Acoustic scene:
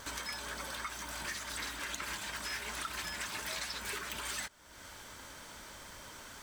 kitchen